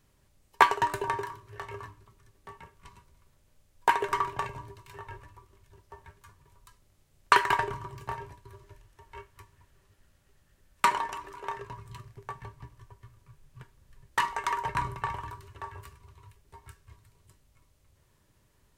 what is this
Rolling Can Sound 2
Recorded rolling can sound. I Used AT2020 microphone